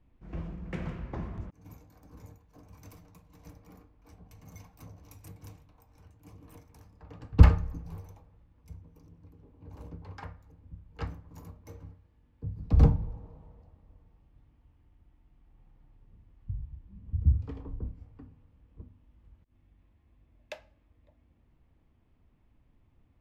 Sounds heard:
door open close, footsteps, keychain, light switch